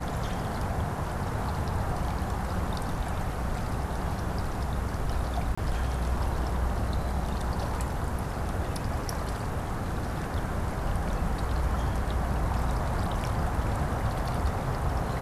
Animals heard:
Black-capped Chickadee